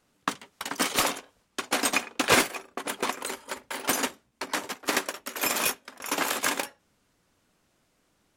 mixing glass pieces